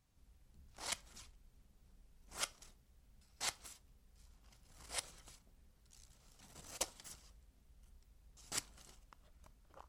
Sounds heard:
scissors, domestic sounds and home sounds